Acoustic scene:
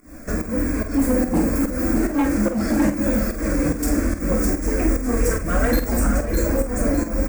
bus